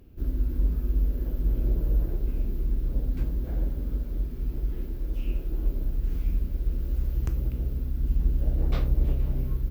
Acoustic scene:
elevator